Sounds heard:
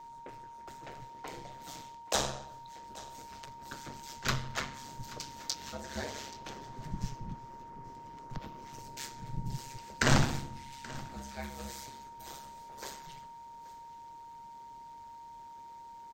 door open close, footsteps, light switch